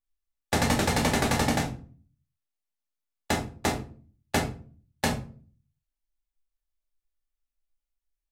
Dry Assault Rifle Automatic
Dry sound left without reverb. Made in ableton live by layering samples together and minor processing.
assault, gun, rifle, shoot, waeapon